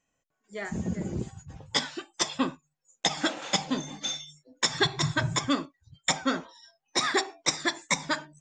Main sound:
cough